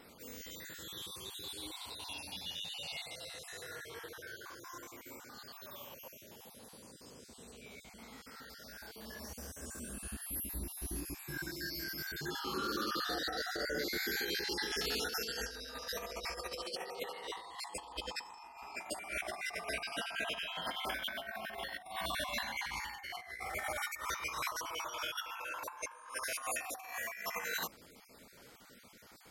Fun with Bitmaps & Waves! Sweet little program that converts bitmap photos into sound! Added some reverb and stereo affects in Ableton.
bitmaps-and-waves, ambiance, ambient, background, atmosphere, trees, ambience, image-to-sound, soundscape, electronic, sci-fi